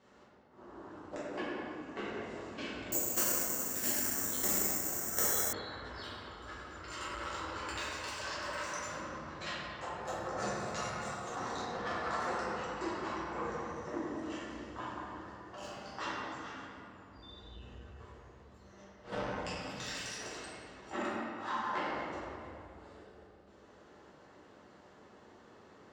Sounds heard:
door open close, footsteps, keychain